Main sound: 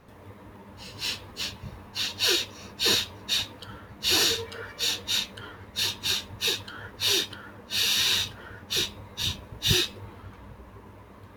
sniff